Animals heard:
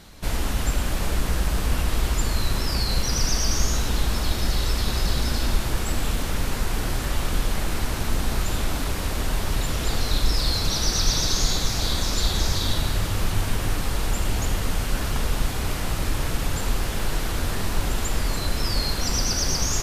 Black-throated Blue Warbler, Ovenbird